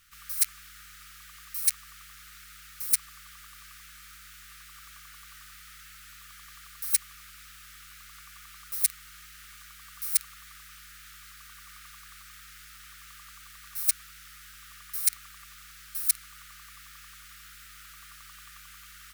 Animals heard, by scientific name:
Poecilimon elegans